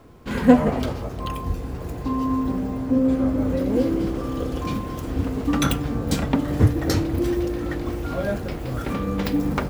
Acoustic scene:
restaurant